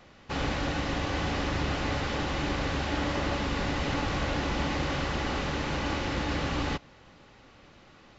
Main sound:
fan